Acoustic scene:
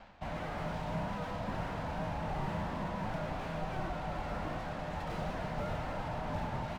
restaurant